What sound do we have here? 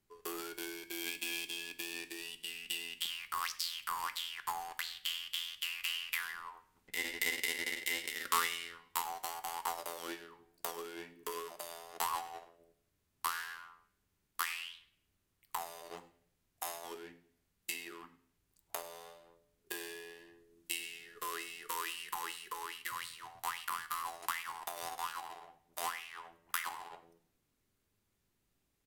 Turkic Jews Harps Improv
Two kinds of Jew's Harps (mouth harps), from the instrument collection of my friend in Kashiwa, Japan. She did a a really nice improvisation that includes low and high sounds, calm and crazy patterns, and even a kind of vocoding (synthesizer voice like sound) near the end.
Recorded with Zoom H2n in MS-Stereo.